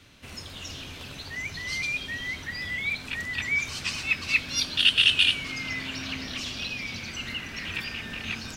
20060426.bolin.day.01
mixture of various bird species singing near a pond. Great Reed Warbler calls stand out / multiples cantos de pájaros cerca de una laguna
birds, field-recording, insects, marshes, nature